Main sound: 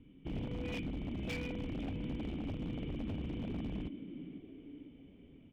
slide rail